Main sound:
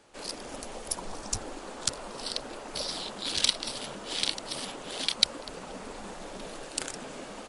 stream or river